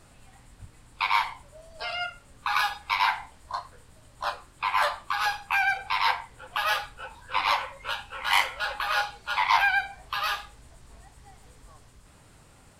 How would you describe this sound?
Flamingo Calls, Ensemble, A
Audio of a group of American Flamingos calling at the Jacksonville Zoo in Florida. There were about 20 of them. I've removed a large amount of noise that was present. A child can be heard screaming at the beginning.
An example of how you might credit is by putting this in the description/credits:
The sound was recorded using a "H1 Zoom recorder" on 22nd August 2017.
american, bird, call, calls, ensemble, flamingo, group